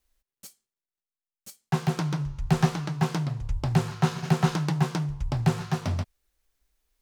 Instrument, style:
drum kit, rock